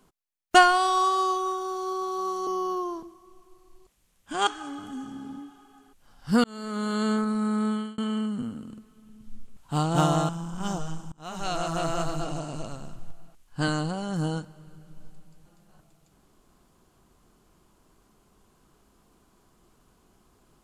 Imaginary sounds 2
sampling, sound-design, souds, stretch, sound, free, personal, roses, imaginary